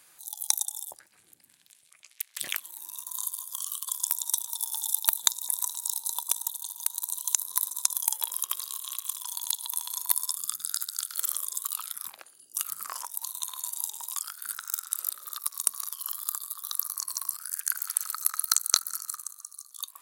Crackling Chewinggum in a mouth of a child. More pouring out of the paperbag into the mouth at the middle of recording with chewing. Different mouth formants.
Without compression.
Only cut low end at about 500Hz to take away a little bit of breathing and denoised some backgroundnoise for more direct sound.